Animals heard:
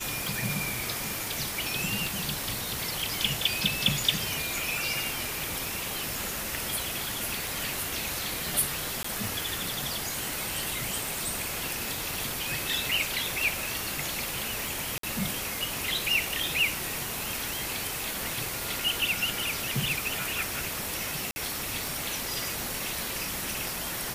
Common Bulbul, Gray-backed Camaroptera